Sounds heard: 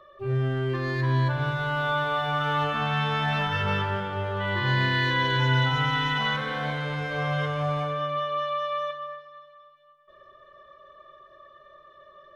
musical instrument, music